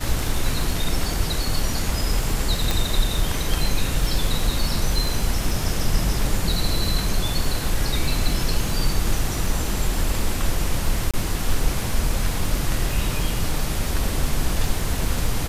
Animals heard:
Golden-crowned Kinglet, Swainson's Thrush, Winter Wren